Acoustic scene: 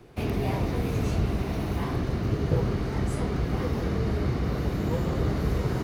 subway